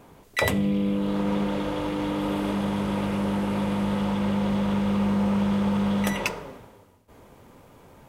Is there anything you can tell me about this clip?
Microwave Oven Sharp
This is a Sharp Microwave Oven being programmed (beep beep) and then stopped. It was recorded in stereo (not that a microwave has a lot of stereo information in it) using a Rode NT4 plugged into the mic-in on an Edirol R-09.
field-recording, domestic, buttons, beep, electro-mechanical, microwave-oven, electronics, kitchen, heat